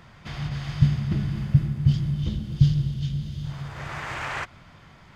8tr Tape Sounds.
artistic, fantastic, futuristic, magical, notions, philosophical, pluralistic, scientific, tape